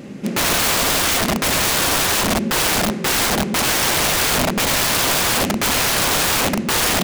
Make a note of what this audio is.
Military Snaredrum
Snare drum rolls with military attitude / marching soldiers (also loopable, respective markers within the wave file)
Created with Native Instruments Battery 4 and a lot of reverb
drum, loop, marching, military, snaredrum